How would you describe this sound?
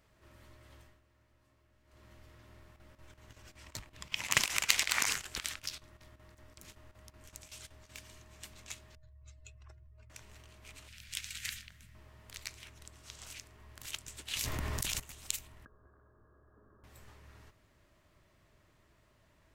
Crunching up a Tunnock's Caramel wrapper slowly in my hand.
Recorded using a Blue Yeti Microphone.
Crunch, Foil, Effect, Wrapper